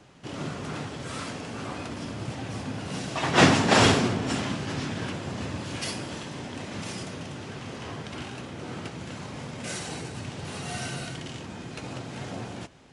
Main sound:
train